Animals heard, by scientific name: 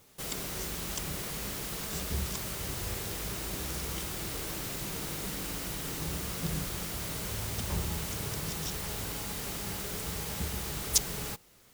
Leptophyes boscii